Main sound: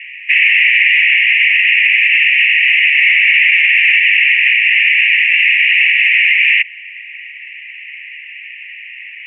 fan